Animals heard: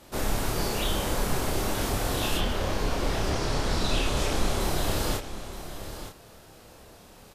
Chestnut-sided Warbler, Red-eyed Vireo